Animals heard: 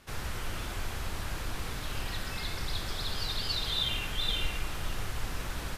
Ovenbird, Veery, Wood Thrush